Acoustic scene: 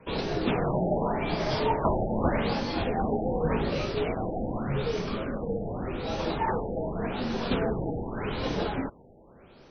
crowded indoor